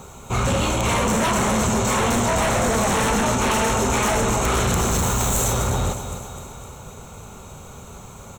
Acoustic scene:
cafe